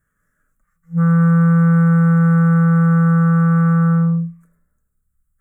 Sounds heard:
wind instrument and woodwind instrument, musical instrument, music